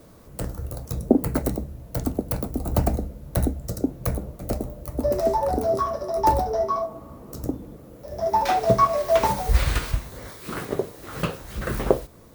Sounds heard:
footsteps, keyboard typing, phone ringing